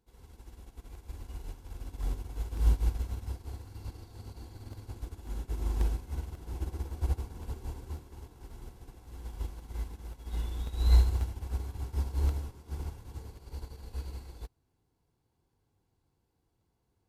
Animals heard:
Black-throated Blue Warbler, Eastern Wood pewee, Ovenbird, Pine Warbler, Red-breasted Nuthatch